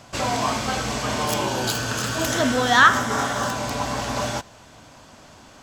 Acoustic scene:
cafe